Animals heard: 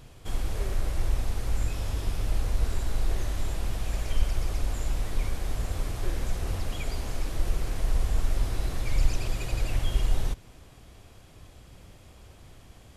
American Robin, Gray Catbird